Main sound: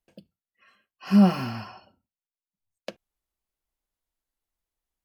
sigh